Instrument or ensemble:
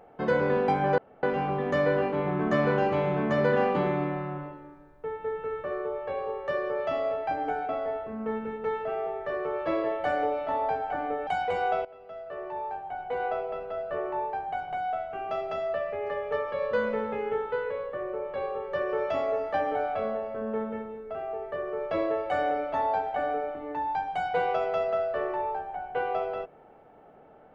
solo piano